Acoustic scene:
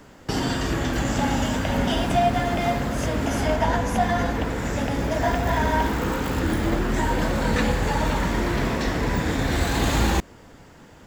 street